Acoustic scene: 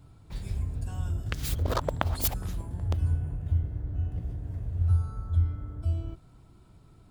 car